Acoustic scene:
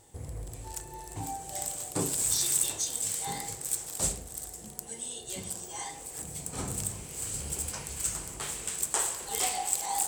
elevator